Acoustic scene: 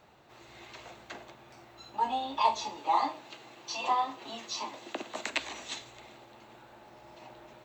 elevator